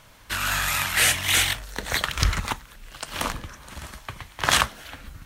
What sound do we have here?
Scrubbing rubber gloves over a thick glass surface producing typical squeak.